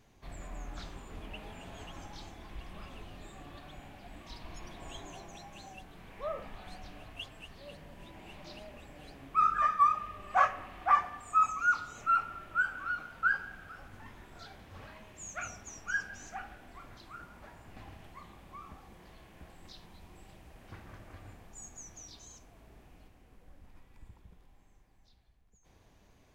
Flock of sheep being moved
A stereo field-recording of a small flock of Welsh Mountain sheep being moved from one field to another along a lane. A Border Collie sheepdog is told off by the farmer while another tethered dog goes mental at being left out of the action. Zoom H2 front on-board mics.
barking, birds, collie, dog, dogs, farmer, field-recording, lambs, moving, sheep, sheepdog, shepherd, shouting, stereo, welsh-mountain-sheep, whistling, xy